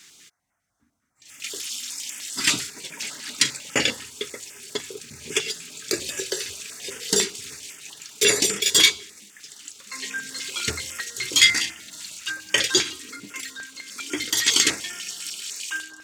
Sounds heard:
cutlery dishes, phone ringing, running water